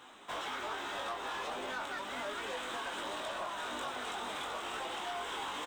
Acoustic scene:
park